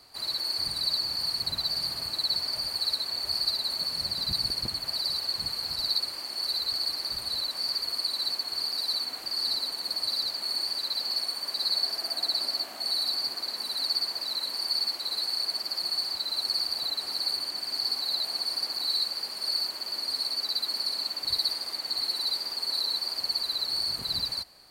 Recording of summer evening's crickets